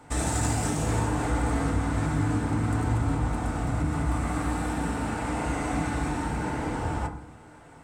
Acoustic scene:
street